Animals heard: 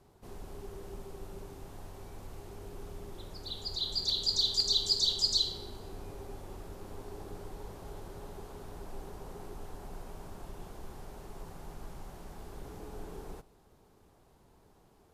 Ovenbird